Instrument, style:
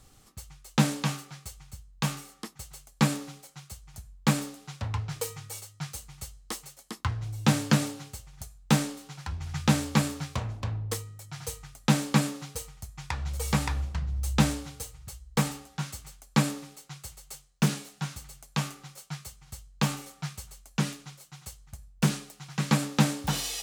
drum kit, latin